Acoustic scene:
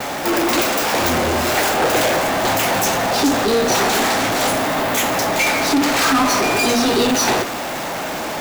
elevator